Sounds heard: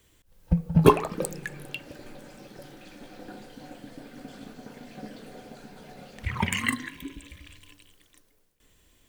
bathtub (filling or washing), sink (filling or washing), domestic sounds and home sounds